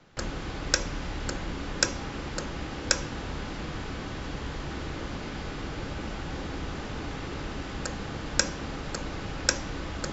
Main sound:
valve